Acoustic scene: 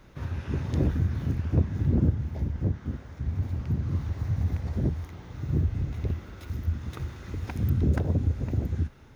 residential area